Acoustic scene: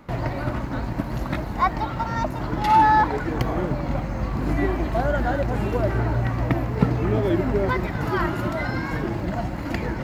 park